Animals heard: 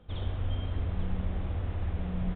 Song Sparrow